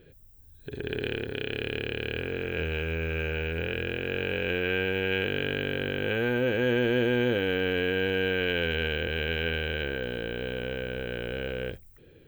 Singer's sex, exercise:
male, arpeggios